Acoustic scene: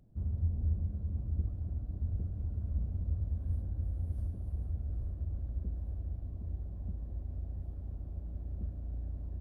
car